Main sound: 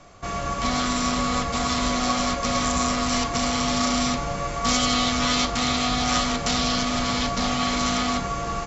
slide rail